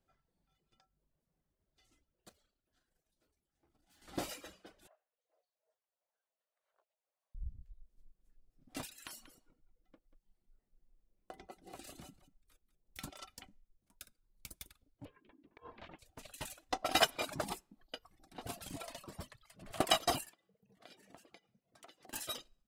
completing the cooking light blemishes, applying to the plate and throwing dishes in the sink
applying, blemishes, completing, cooking, dishes, light, plate, sink, throwing